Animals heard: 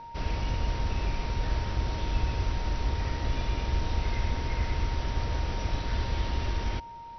American Robin, Black-capped Chickadee, White-breasted Nuthatch